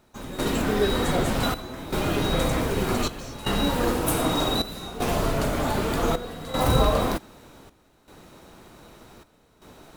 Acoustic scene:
subway station